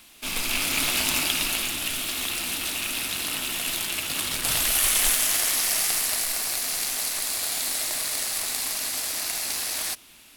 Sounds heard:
frying (food), domestic sounds and home sounds